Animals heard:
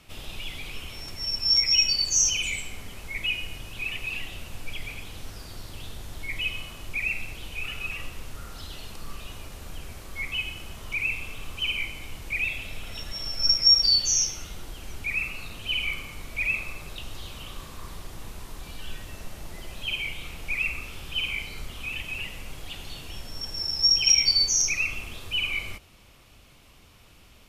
American Crow, American Robin, Black-throated Green Warbler, Blackburnian Warbler, Red-eyed Vireo, Red-winged Blackbird, Wood Thrush